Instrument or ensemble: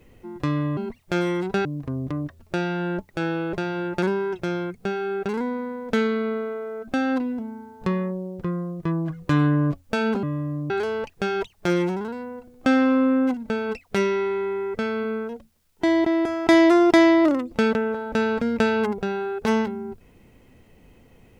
acoustic guitar